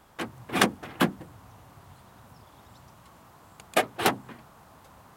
Car doors locking/unlocking
Automatic car doors locking and unlocking using the remote.
remote, unlocking, car, automatic, door, locking